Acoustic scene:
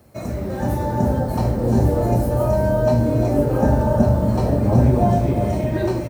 cafe